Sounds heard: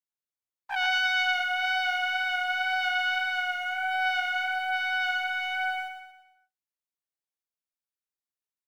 trumpet, brass instrument, musical instrument, music